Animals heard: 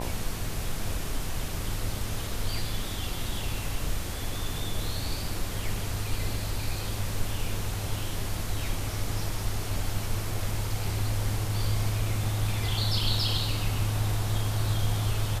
Black-throated Blue Warbler, Mourning Warbler, Scarlet Tanager, Veery